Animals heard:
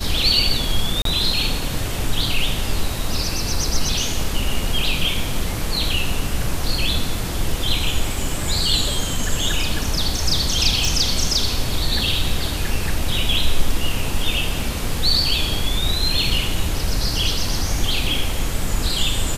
Black-and-white Warbler, Black-throated Blue Warbler, Eastern Wood pewee, Ovenbird, Red-eyed Vireo